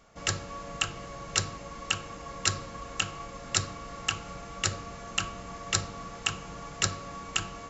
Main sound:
valve